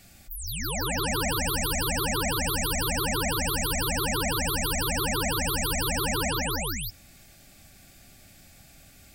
I have finally started building a saucer-shaped UFO. Unlike other designers, I've build the sound it should make first, using harmonics derived from the Mayan calender and the distances between the pyramids and the Angkor temples (well, I've still got to work out the mathematics, but I'm sure I'll find a way to make it all match). Anyway, listening to these sounds for too long will get you abducted by aliens in the near future. Or you'll wake up in the middle of the night, running circles in the corn or doing weird things to cattle. This is the sound of my UFO neutralizing gravity waves around it, so it's hovering around like a balloon in the wind.
flying-saucer, aliens, abduction, conspiracy, eery, ufo, mind-control, alien, eerie